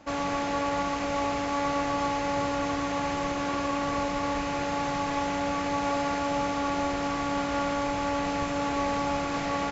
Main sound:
fan